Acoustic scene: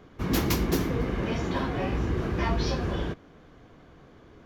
subway